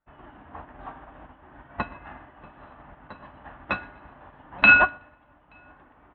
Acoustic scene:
restaurant